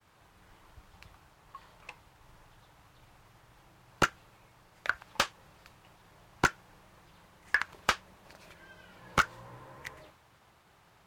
Base Lid Make-up
Another variation of a foundation bottle's lid being popped on and being taken off.
Close, Container, Girl, Hands, Hollow, Make-Up, Open, OWI, Plastic, Pop, Snap, Unique